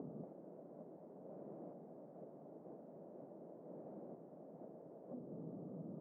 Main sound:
slide rail